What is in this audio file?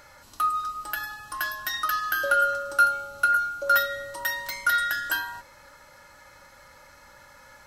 Found a half-broken wind-up rotating christmas tree music box... thing...
Left channel is mid, right is side.
To do this manually you should separate the channels to two mono tracks, duplicate the side track and invert the duplicate. Pan the side tracks hard left and right, and mix with the mono mid channel.
Or use a plugin to do it for you :D
lofi, creepy, children, musicbox, music-box, lo-fi, christmas